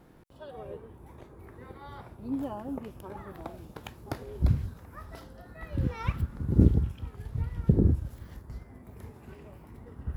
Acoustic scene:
park